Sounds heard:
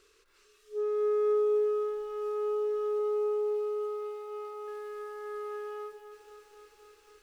wind instrument and woodwind instrument, musical instrument, music